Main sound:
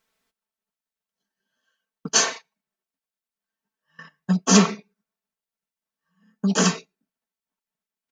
sneeze